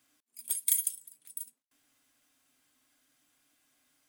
Keys Jingling 1 7
Jingle, Lock